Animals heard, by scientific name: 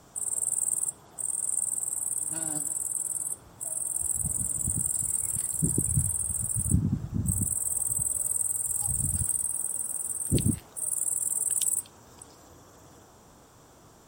Tettigonia viridissima